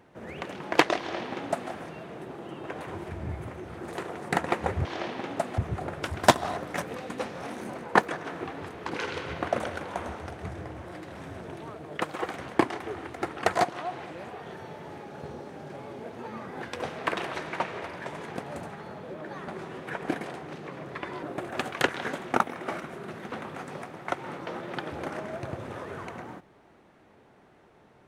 Right next to the MACBA museum in barcelona
there is a square frequented by skateboarders. This was recorded by
putting the microphone on the floor direction skaters. You can hear
nice stereo effects as the skateboard rolls past. There was some whind, so some nasty sideeffects.